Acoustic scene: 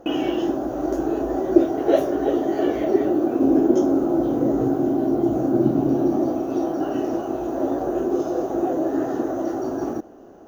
park